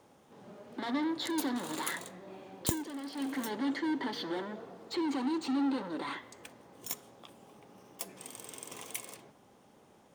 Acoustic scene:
subway station